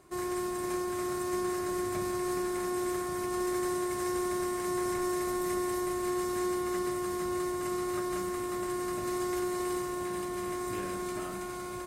this is the drone of a whistling tea kettle.
teakettle, whistle, kettle, whistling